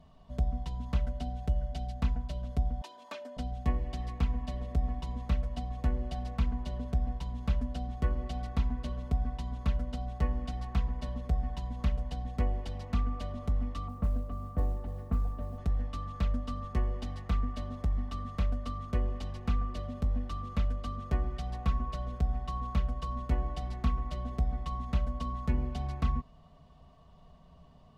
bells electronic loop.
synth list:sylenth,massive,ableton live.